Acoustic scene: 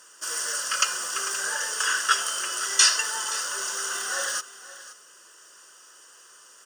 restaurant